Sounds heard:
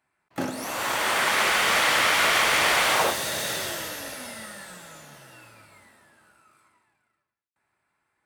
domestic sounds and home sounds